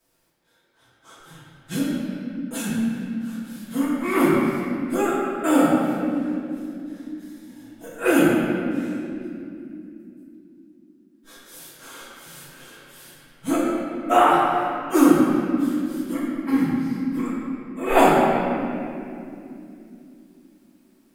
Fight Reaction Person 2
Male 35 yo
punches , pain, fighting, attack, hit, Angry breath.
aggression, angry, attack, breathing, fighting, hit, pain, punches